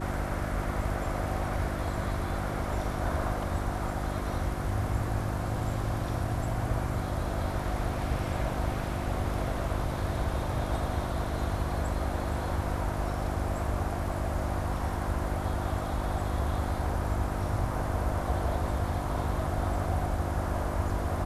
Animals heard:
Black-capped Chickadee